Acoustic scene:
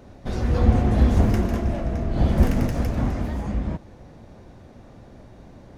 subway